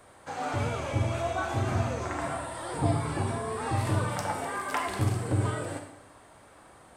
Kitano jinja shrine matsuri
Ambient sounds of small local festival in Kitano Jinja. Music plays, taiko drums sounds, people talinkg. Magome, Tokyo. Raw, unedited, Tascam DR-40
Magome, Tokyo, shrine